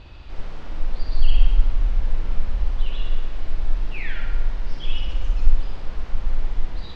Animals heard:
Hairy Woodpecker, Red-eyed Vireo, Veery